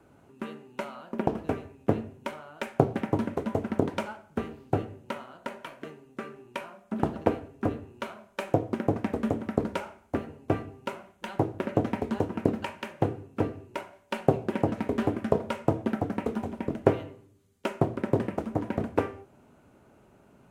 Konnakol with Mridangam
A short example of a short theka in Adi taala (a cycle of 8 beats) on Mridangam and Konnakol (oral percussion). The Mridangam strokes are played along with the corresponding solkattu (onomatopoeic syllables of the Mridangam strokes) said aloud.
Indian-percussion, Adi-taala, Solkattu, Mridangam, bols, Konnakol, CompMusic, Oral-percussion